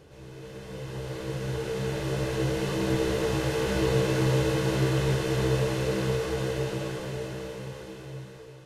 Industry Buzz
Noisy crunchy industrial pad sound.
bass, edison, pad, single-hit